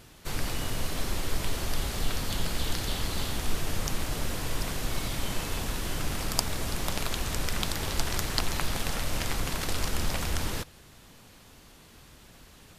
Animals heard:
Hermit Thrush, Ovenbird